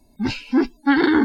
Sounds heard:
laughter, human voice